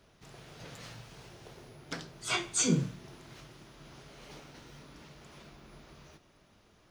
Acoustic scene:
elevator